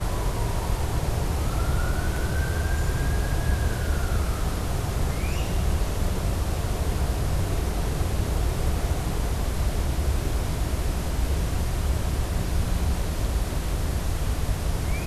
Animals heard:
Great Crested Flycatcher